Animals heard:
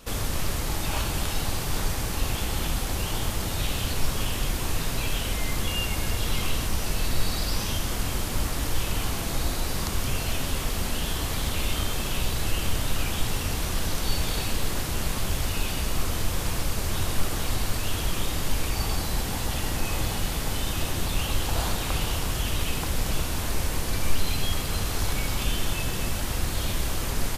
Black-throated Blue Warbler, Hermit Thrush, Red-eyed Vireo, Scarlet Tanager